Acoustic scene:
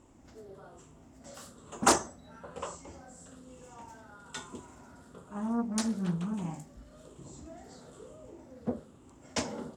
kitchen